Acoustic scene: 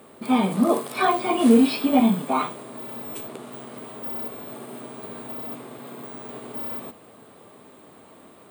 bus